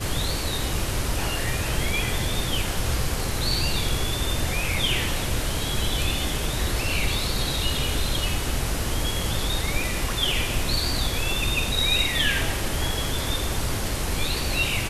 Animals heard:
Eastern Wood-Pewee, Great Crested Flycatcher